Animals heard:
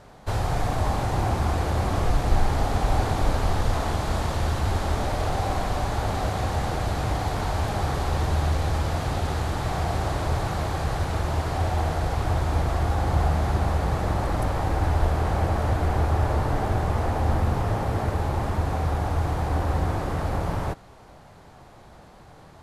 Ovenbird